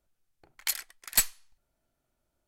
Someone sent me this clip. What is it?
De-cocking semi automatic shotgun quickly
Shotgun, Semi-Automatic